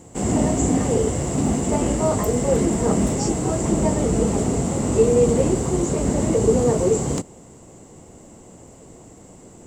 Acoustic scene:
subway